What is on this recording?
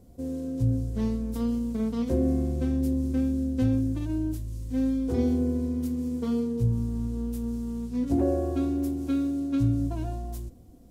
Jazz Background Music Loop
Title: Shop Jazz
Genre: Jazz
I've been listening to hotel music and got inspired to compose this Jazz genre. I'm using FL Studio with some free samples & VST. I know Jazz is a colorful beings, I'm sorry for chords repetition because it's hard to make it natural and I don't have a keyboard controller either.
Loop, Percussion, Brass, Jazz, Relaxing, Music, Background, Bass